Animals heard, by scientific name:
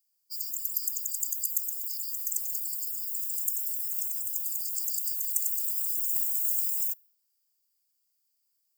Decticus albifrons